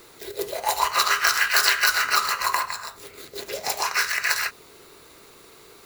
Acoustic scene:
restroom